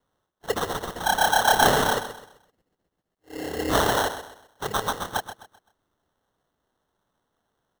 Pew loop (115bpm)
Loop made by chopping up prepared piano samples, pitching those and putting a granular delay on top of that.
airy, industrial, resonator, rhythmic, techno